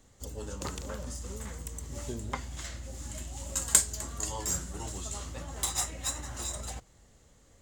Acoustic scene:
restaurant